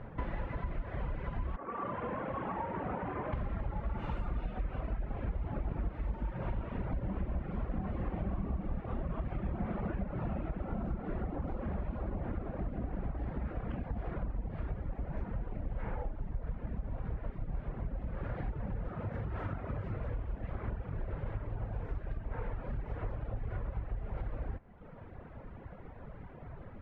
ambience Vienna underground station train leave people walk
Ambience recording of an underground station in Vienna. A train leaves the station and people are walking around.
Recorded with the Zoom H4n.
ambience, atmosphere, field-recording, leave, metro, people, station, subway, train, underground, walk